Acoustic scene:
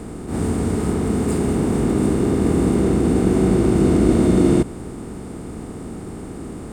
subway station